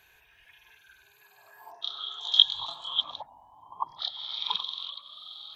several field recordings blended together one evening using reaktor and the SIRII convolution vst plugin in ableton live.
alien, weird, gray, tunnel, atmospheric, smooth, ambient, convolution